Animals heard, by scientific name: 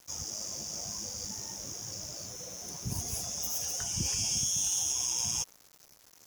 Cicada barbara